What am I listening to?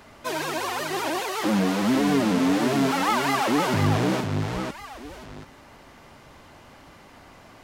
Uncut Synth
Last night I finished these but actually i did them months and months ago... Pills.... ahh those damn little tablet that we think make everything O.K. But really painkillers only temporarily seperate that part of our body that feels from our nervous system... Is that really what you want to think ? Ahh. . Puppy love..... Last night was so...